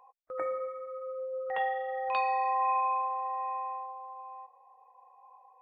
Meditation Bowls
Meditation bowl sound for calmness and spirituality